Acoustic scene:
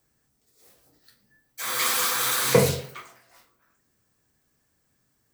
restroom